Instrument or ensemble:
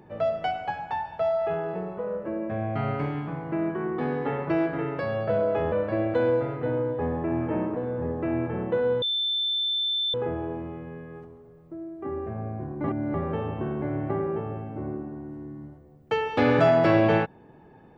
solo piano